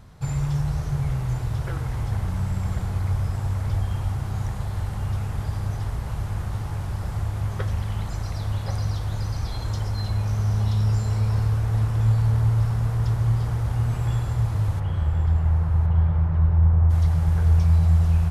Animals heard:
Cedar Waxwing, Common Yellowthroat, Song Sparrow